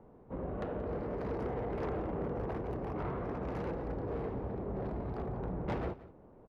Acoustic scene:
subway station